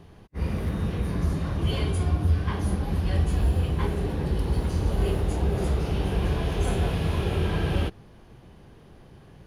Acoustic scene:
subway